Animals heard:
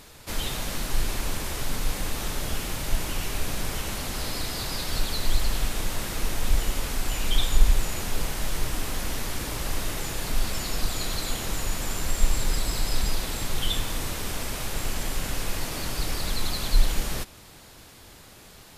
American Robin, Golden-crowned Kinglet, Western Tanager, Yellow-rumped Warbler